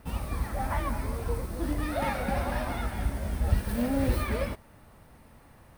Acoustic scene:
park